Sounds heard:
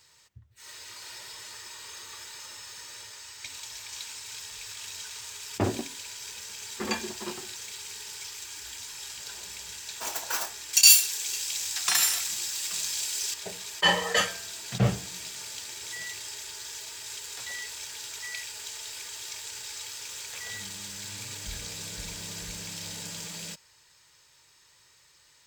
cutlery dishes, microwave, running water